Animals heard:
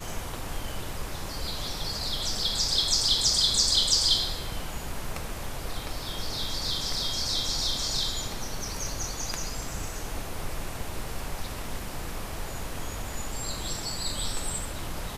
Blackburnian Warbler, Common Yellowthroat, Golden-crowned Kinglet, Least Flycatcher, Ovenbird